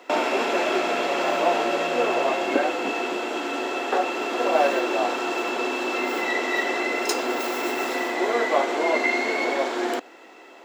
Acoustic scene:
subway